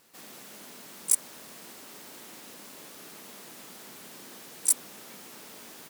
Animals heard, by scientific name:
Pholidoptera griseoaptera